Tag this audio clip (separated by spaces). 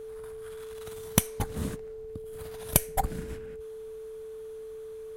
saw cutting sawing